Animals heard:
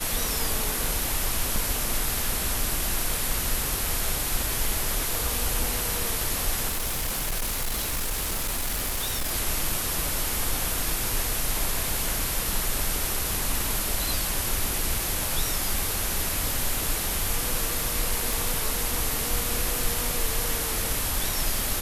Hawaii Amakihi